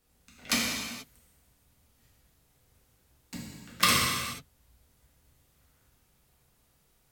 The HVAC fan speed selector on a Mercedes Benz 190E, shot with a Rode NTG-2 from 2" away.